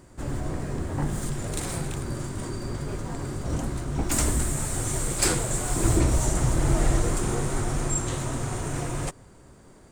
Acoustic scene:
subway